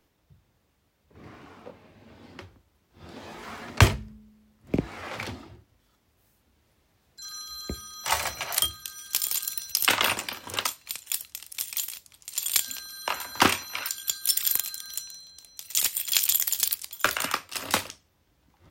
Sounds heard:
keychain, phone ringing, wardrobe drawer open close